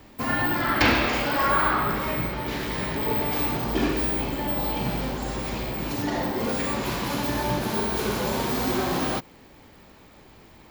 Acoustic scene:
cafe